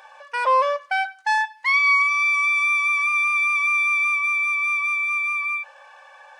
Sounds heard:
wind instrument and woodwind instrument, musical instrument, music